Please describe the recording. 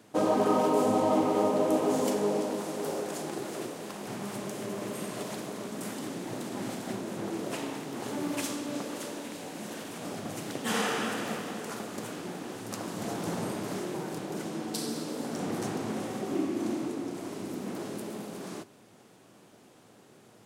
Choir sings "Halelujah" inside the Cathedral of the city of Lugo (Lugo Province, N Spain). Echoes and soft noise of people walking inside the church. Primo EM172 capsules inside widscreens, FEL Microphone Amplifier BMA2, PCM-M10 recorder.
cathedral, church, field-recording, Lugo, mass, voices